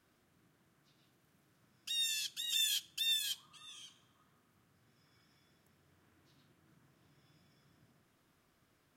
210913 Blue Jay, calls many, close, urban backyard, TORONTO 9am
Blue Jay calls, backyard, urban residential, Toronto. Roof mounted CS-10EM mics.